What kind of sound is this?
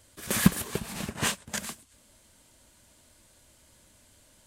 20 Cardboard Folding
cardboard, paper, box, foley, moving, scooting, handling,
box, moving, foley